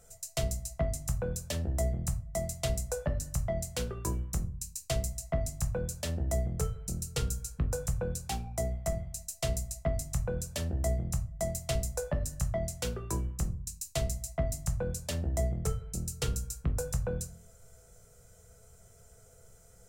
I made a beat that was good enough to be released here, but not interesting enough to make any it into a song. Or maybe it is?
Use this song however you want!